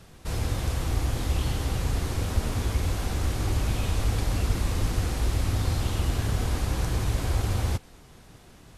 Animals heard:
Red-eyed Vireo